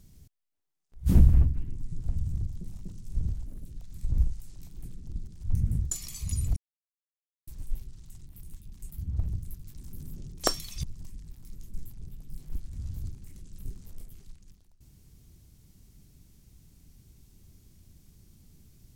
Burning(improved)
burning, glass, car, fire